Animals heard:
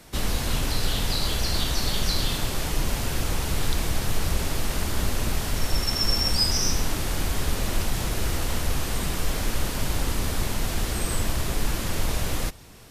Black-throated Green Warbler, Ovenbird